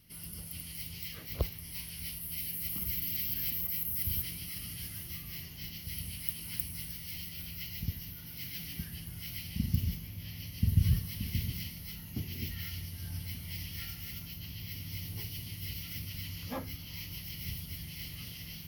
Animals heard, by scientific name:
Pterophylla camellifolia